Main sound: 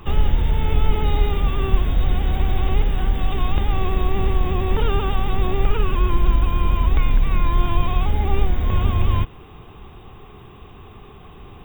mosquito